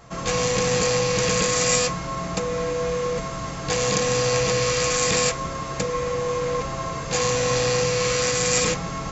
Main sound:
slide rail